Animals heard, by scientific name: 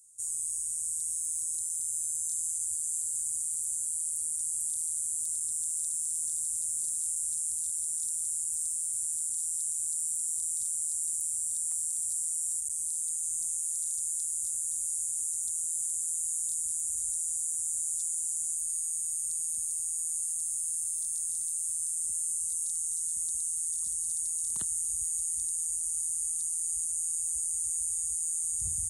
Diceroprocta eugraphica